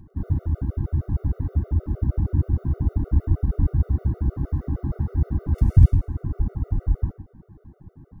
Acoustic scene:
car